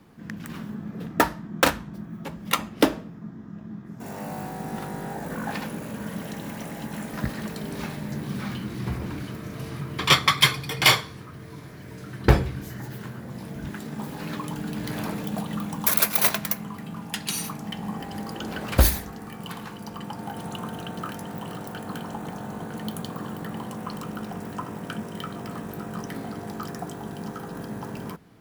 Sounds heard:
coffee machine, cutlery dishes, footsteps, light switch, running water, wardrobe drawer open close